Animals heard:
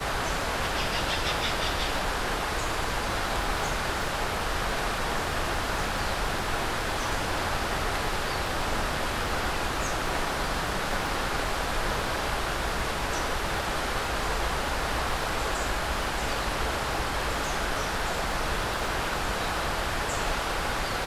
Crimson-fronted Parakeet, Rufous-capped Warbler